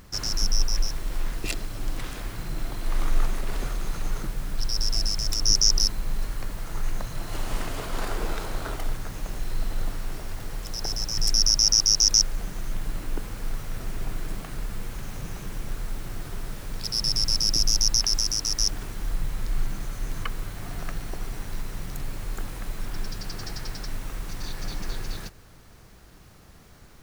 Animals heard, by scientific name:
Svercus palmetorum